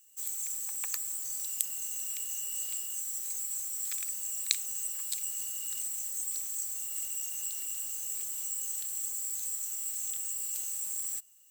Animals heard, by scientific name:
Oecanthus allardi